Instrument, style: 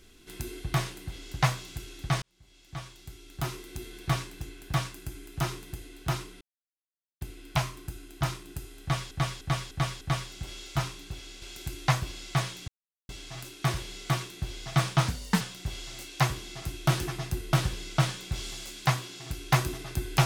drum kit, rock